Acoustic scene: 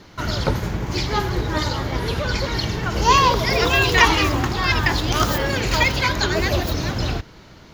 park